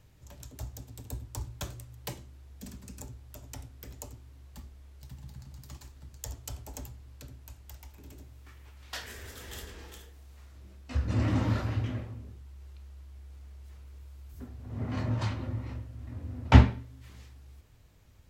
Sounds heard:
footsteps, keyboard typing, wardrobe drawer open close